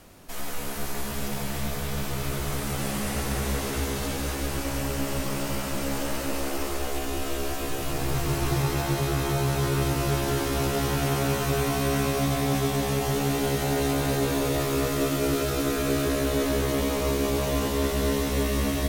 Image Sonification 008
Image exported to Raw format with the Photoshop application, imported to audacity which has been modified.
audacity, audification, effect, hard-sync, image-sound, raw